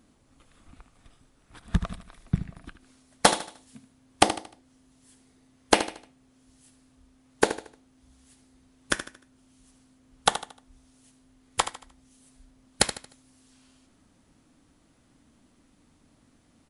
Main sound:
clapping